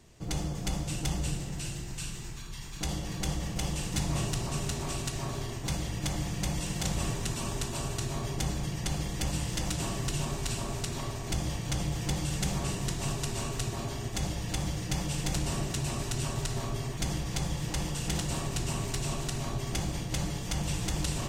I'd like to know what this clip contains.
spanish war drums on million gal fuel tanks with tablas cymbals at end
beat, drum, drum-loop, groovy, percussion, percussion-loop, rhythm